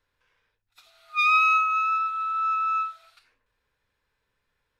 Sax Soprano - E6 - bad-richness bad-timbre
Part of the Good-sounds dataset of monophonic instrumental sounds.
instrument::sax_soprano
note::E
octave::6
midi note::76
good-sounds-id::5872
Intentionally played as an example of bad-richness bad-timbre
neumann-U87, good-sounds, sax, single-note, E6, multisample, soprano